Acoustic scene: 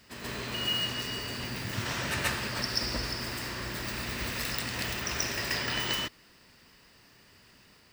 subway station